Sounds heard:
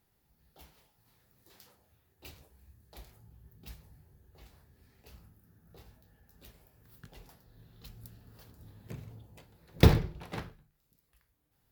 footsteps, window open close